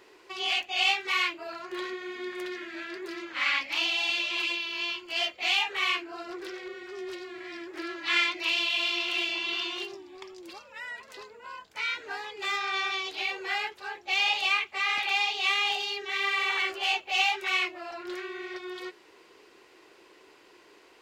Nira's Song number 6 from the "Kayapo Chants". Group of female Kayapó native brazilian indians finishing the ritual of the warrior, in "Las Casas" tribe, in the Brazilian Amazon. Recorded with Sound Devices 788, two Sennheiser MKH60 in "XY".
chant, indian, rainforest, female-voices, native-indian, brasil, ritual, tribe, kayapo, amazon, voice, music, caiapo, tribo, tribal, field-recording, indio, brazil